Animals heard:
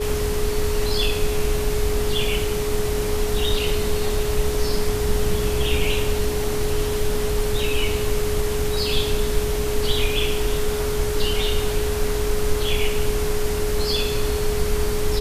Red-eyed Vireo